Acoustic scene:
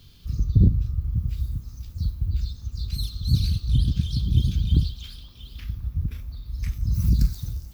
park